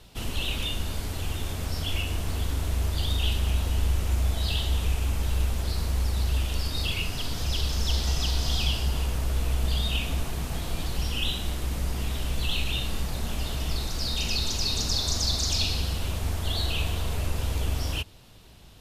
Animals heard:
Ovenbird, Red-eyed Vireo